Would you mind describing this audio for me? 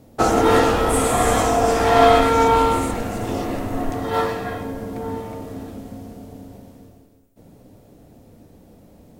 a big crash